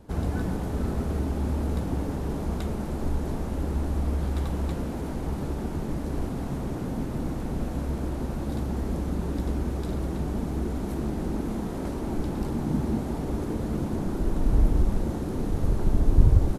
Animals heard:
Canada Goose